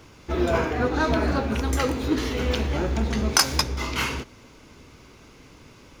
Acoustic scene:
restaurant